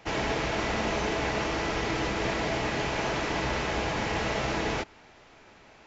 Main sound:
fan